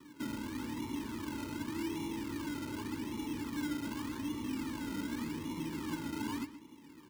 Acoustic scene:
residential area